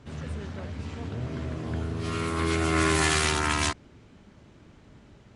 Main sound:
motorcycle